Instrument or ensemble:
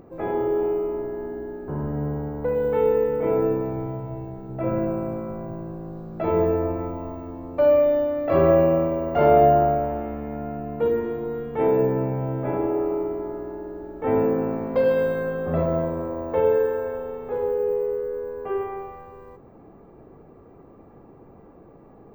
solo piano